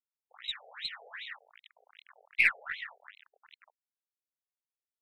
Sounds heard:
bird, wild animals, animal